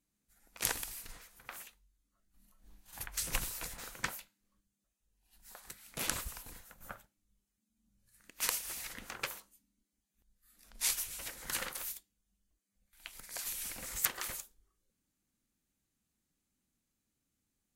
Softer pages turning over.